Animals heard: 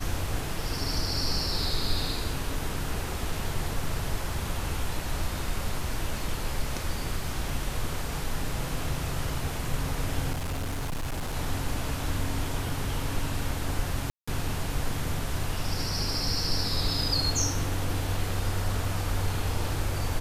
Black-throated Green Warbler, Pine Warbler